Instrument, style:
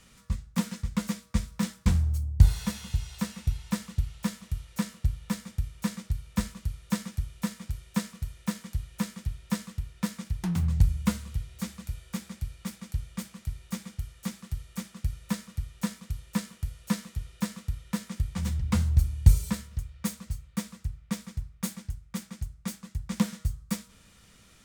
drum kit, country